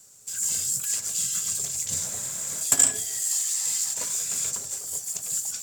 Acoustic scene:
kitchen